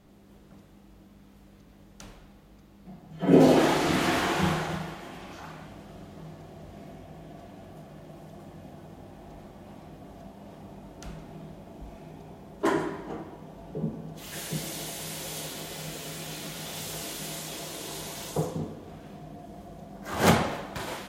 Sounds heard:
running water, toilet flushing